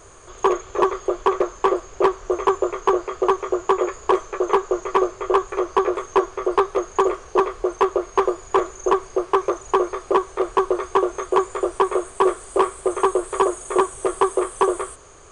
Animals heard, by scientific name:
Boana faber